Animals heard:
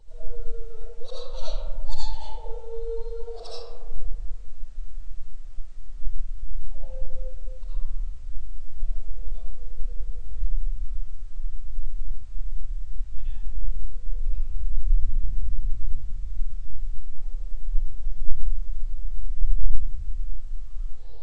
Hawaiian Petrel